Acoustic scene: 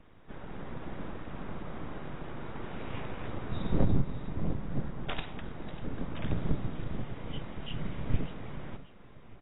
residential area